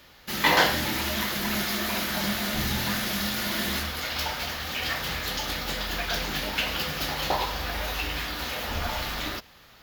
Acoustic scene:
restroom